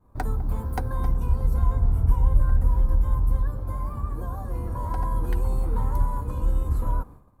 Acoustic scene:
car